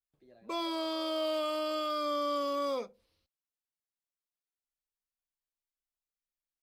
abnormal scream
666moviescreams, abnormal, funny, scream, stupid